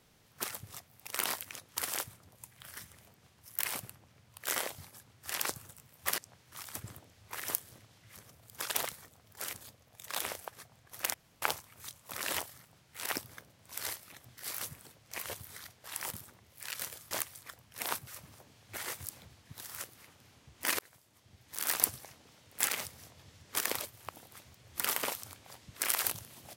Footsteps on the cut wheat